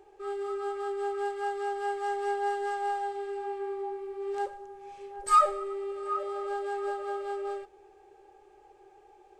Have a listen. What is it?
overblow echo
This style of flute playing is probably what you think of when you think of the Native American Flute. This sound file is enhanced with "canyon" style echo. Overblowing sounds fantastic when enhanced with an echo. When you overblow, the sound jumps up one octive higher. This flute was crafted in the key of G and is made from western red cedar which produces a very mellow sound.